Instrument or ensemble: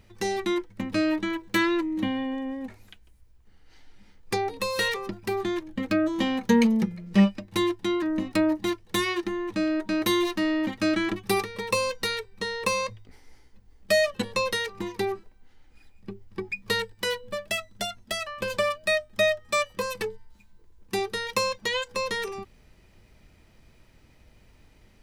acoustic guitar